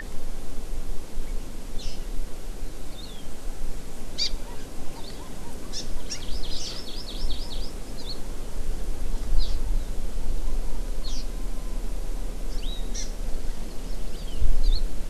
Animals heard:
Chinese Hwamei, Hawaii Amakihi